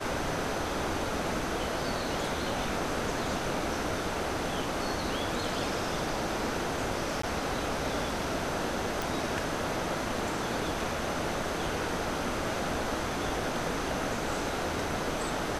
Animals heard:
Rufous-breasted Wren